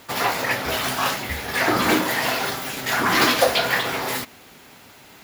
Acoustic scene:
restroom